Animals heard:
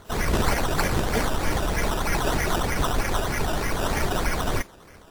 Gray Apalis